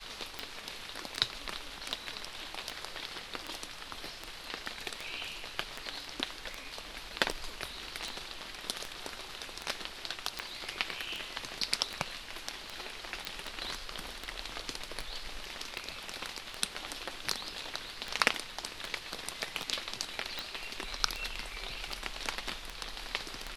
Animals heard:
Omao, Red-billed Leiothrix